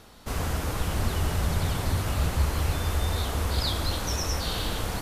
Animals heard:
Fox Sparrow